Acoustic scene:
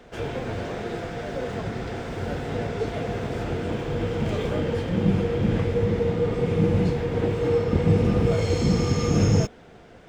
subway